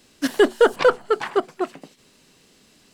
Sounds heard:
giggle, laughter, human voice